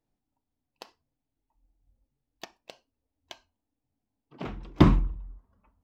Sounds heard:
door open close, light switch